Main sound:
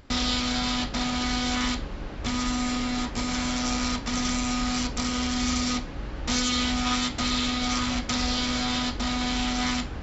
slide rail